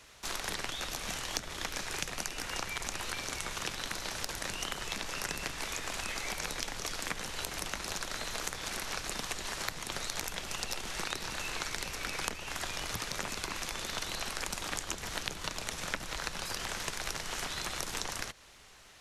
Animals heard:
Red-billed Leiothrix